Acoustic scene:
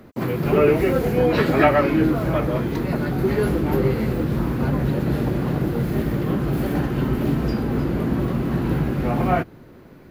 subway